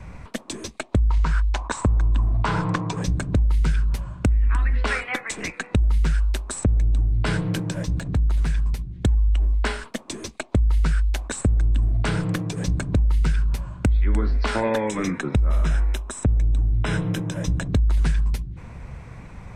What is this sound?
Tall and Bizzare 100bpm
Minimal beats with voice sample. 8 Bars. Girl meets boy.
Chill, Downbeat, Loop, Minimal, Samples